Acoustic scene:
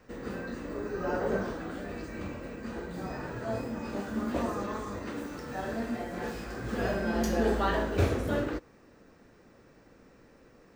cafe